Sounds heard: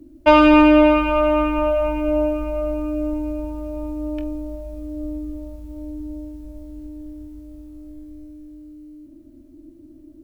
piano, keyboard (musical), musical instrument, music